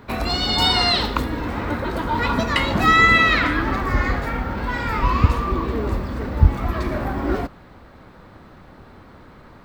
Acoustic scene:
park